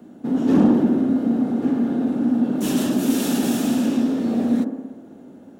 Tube Bank station 140918
Trains entering and leaving Bank Tube station, London. 14th September 2018, 9.30 am. recorded on iPhone 5.
underground, tube, London, train